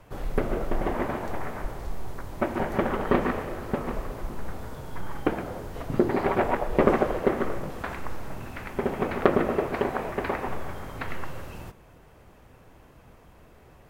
NE PDX 4thJuly
-recorded in north east portland oregon on July 4th, 2012 at apprx. 10:30pm with a Zoom H2 in 4 channel mode on a tripod then imported into Audacity and Normalized and 6db boost added.
Ambient, Field-Recording, Fireworks, H2, Holiday, Laughter, Neighborhood, Outdoor, Soundscape, Zoom